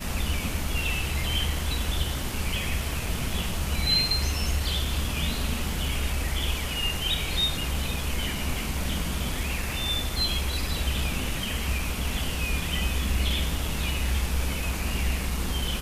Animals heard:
American Robin, Hermit Thrush